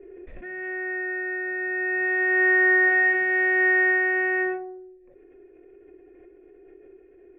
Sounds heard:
bowed string instrument, musical instrument, music